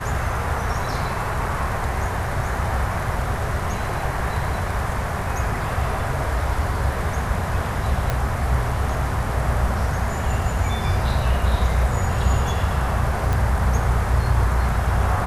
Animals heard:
Northern Cardinal, Song Sparrow